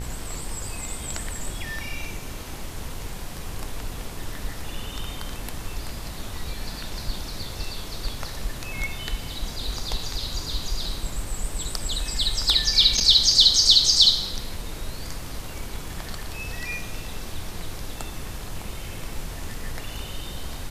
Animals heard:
Black-and-white Warbler, Eastern Wood pewee, Ovenbird, Ruffed Grouse, Wood Thrush